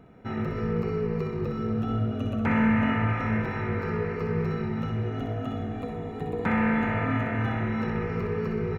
The world changes when the sun goes down, the bell tolls and signals the witching hour has begun. What happens in your world when the clock strikes midnight?
Just another random, enjoy. I'm putting this in a pack called Random Music Shorts, which I'll add more to soon.
electro, raven, synth, techno